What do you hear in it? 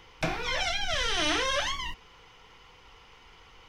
Squeak one
Recording of my squeaky bathroom door hinge
hinge, door, squeak